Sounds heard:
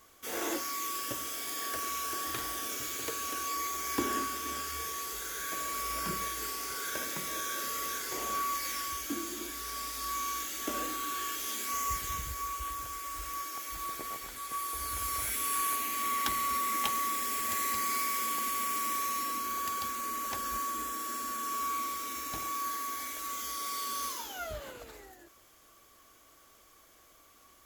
door open close, vacuum cleaner